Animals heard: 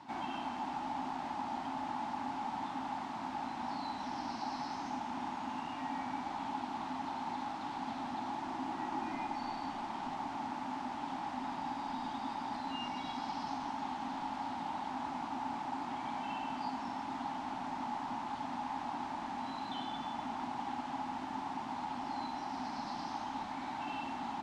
Black-throated Blue Warbler, Ovenbird, Pine Warbler, Wood Thrush